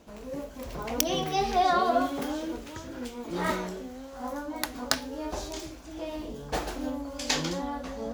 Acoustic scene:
crowded indoor